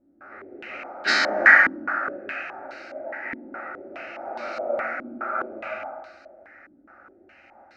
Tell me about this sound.
Contrary to popular opinion, British pubs are not full of football hooligans displaying their rear-ends, fighting, shouting and being offensive. They are usually fairly quiet places, populated by a handful of local customers, politely chatting about the day's events and exchanging greetings. This recording was made at The Victoria in Fishergate, York on the 9th Nov (Sunday) around closing time (about half past ten) You can hear the landlady mention 'last orders' to a customer who has just asked to cut a page from the complimentary newspaper.